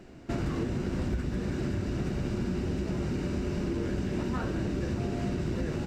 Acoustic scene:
subway